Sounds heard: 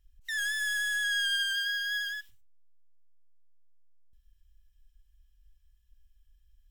squeak